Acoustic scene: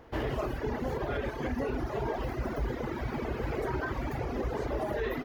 subway station